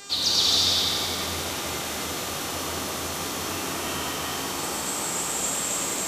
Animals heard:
Black-and-white Warbler, Ovenbird, Rose-breasted Grosbeak, Wood Thrush